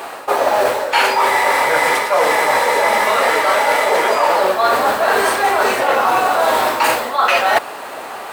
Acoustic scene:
cafe